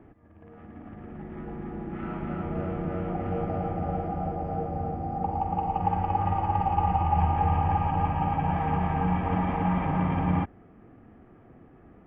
abyss pad
A underwater feel dark effect pad
dark, tech